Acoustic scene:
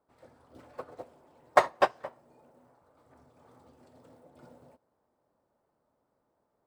kitchen